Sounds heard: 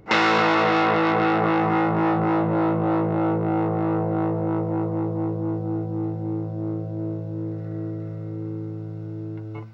guitar, plucked string instrument, musical instrument, music